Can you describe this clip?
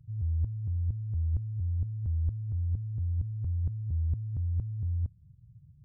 deep smooth bass loop
dark, bass